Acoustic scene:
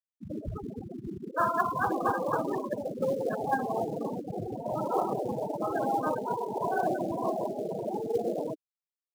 crowded indoor